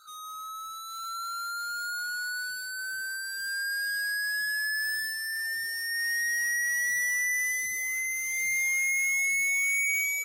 buildup sine high
High-pitched sine buildup/rise made in Audacity with various effects applied. From a few years ago.
High, Sine, Rise